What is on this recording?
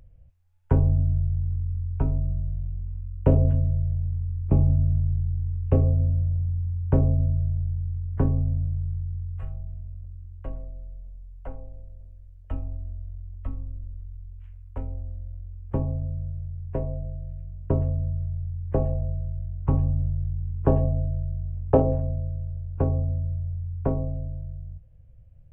Galvansied gong
Slowly tapping at a piece of sheet metal held in a clamp, using a make shift padded drum stick.